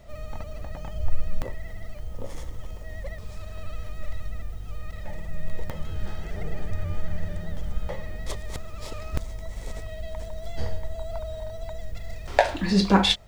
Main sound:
mosquito